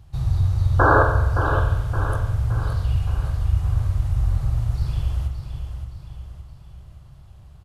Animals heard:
Ovenbird, Red-eyed Vireo